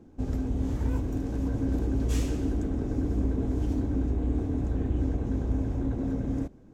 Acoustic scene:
bus